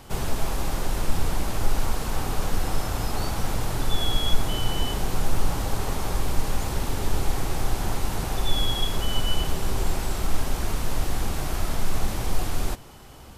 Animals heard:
Black-capped Chickadee, Black-throated Green Warbler, Golden-crowned Kinglet